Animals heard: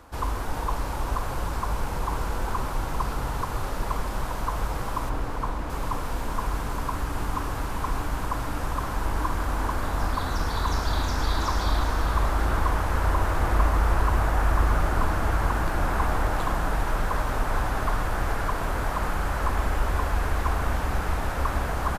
Eastern Chipmunk, Ovenbird